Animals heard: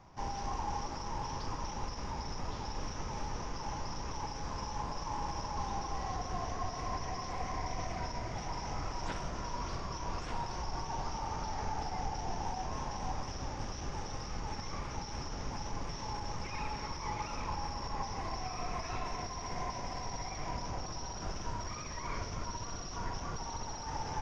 Black-faced Antthrush, Green Ibis, unidentified bird